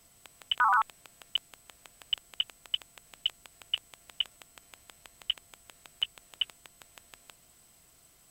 Recordings made with my Zoom H2 and a Maplin Telephone Coil Pick-Up around 2008-2009. Some recorded at home and some at Stansted Airport.
bleep, buzz, coil, electro, field-recording, magnetic, pickup, telephone